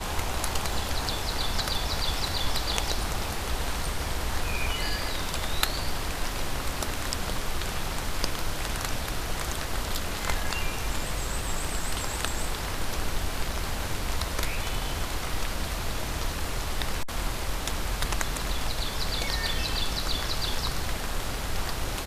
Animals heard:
Black-and-white Warbler, Eastern Wood pewee, Ovenbird, Wood Thrush